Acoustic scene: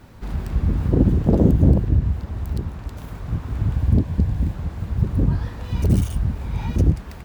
residential area